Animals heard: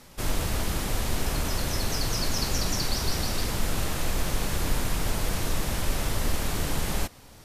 Nashville Warbler